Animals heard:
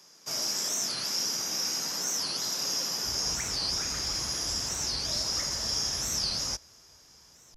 Russet-backed Oropendola, unidentified bird